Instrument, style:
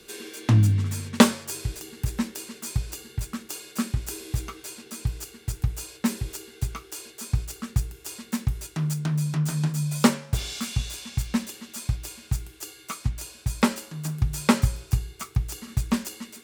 drum kit, afrocuban